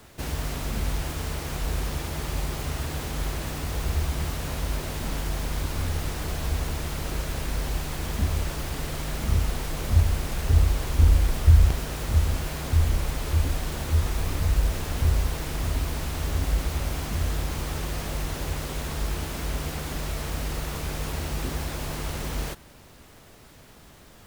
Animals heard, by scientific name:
Chorthippus acroleucus